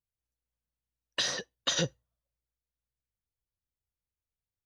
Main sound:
cough